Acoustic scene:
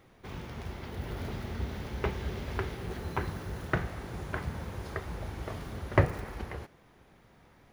subway station